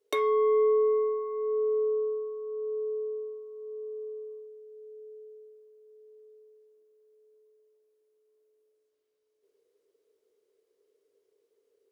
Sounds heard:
chink and clink, glass